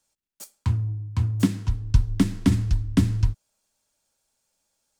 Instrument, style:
drum kit, rock